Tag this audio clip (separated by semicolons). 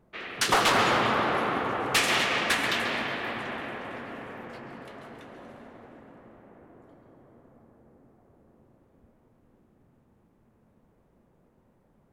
silos; 20m; riverbed; Renesans; reverb; gruz; hall; punch; bigsound; monster